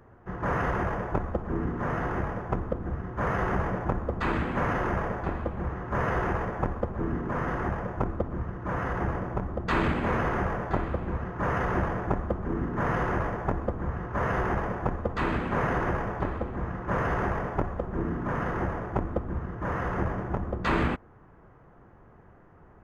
atmospheric drums for layering